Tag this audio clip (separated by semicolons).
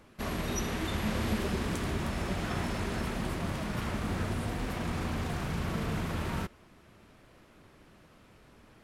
Voices; Skyline; Perspective; Close; ity; Traffic; Distant